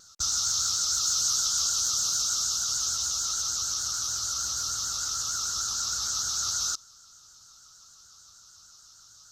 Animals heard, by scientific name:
Magicicada cassini